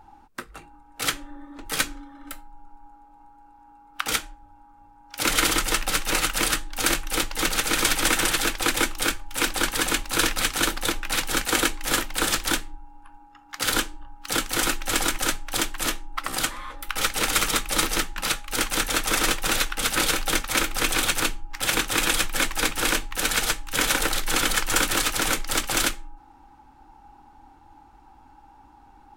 Typing sounds from my IBM Electric Typewriter Model 85 (the 65 and 95 will sound the same, typing mechanism and keyboard are identical between machines) with the typewriter turned on, first 4 snaps are my snapping my fingers followed by flipping both power switches and beginning typing. There are also sounds of the typing element and carriage moving in this recording as well.